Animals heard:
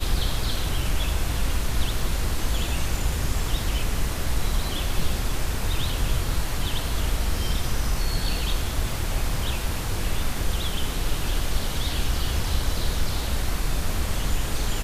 Black-throated Green Warbler, Blackburnian Warbler, Ovenbird, Red-eyed Vireo